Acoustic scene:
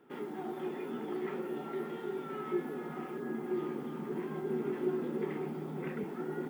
park